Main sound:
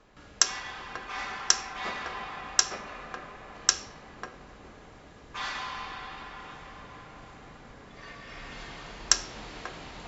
valve